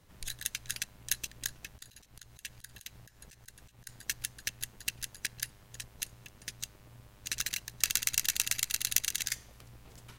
Me shaking a pedometer (human stride counting device) at different rates. Separate and splice as needed for all those gripping hollywood action scenes in which the hero or villain has a step counter on.